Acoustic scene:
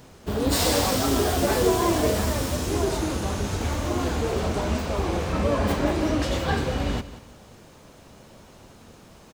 subway station